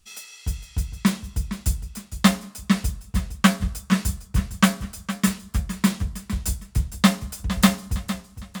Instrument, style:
drum kit, rock